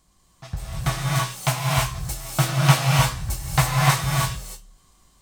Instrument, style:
drum kit, funk